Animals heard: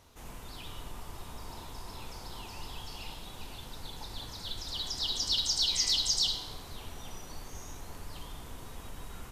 Black-throated Green Warbler, Ovenbird, Red-eyed Vireo, Scarlet Tanager, White-throated Sparrow